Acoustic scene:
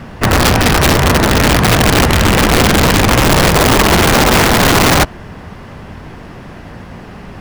street